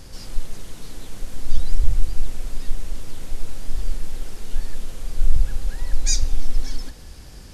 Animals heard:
Chinese Hwamei, Hawaii Amakihi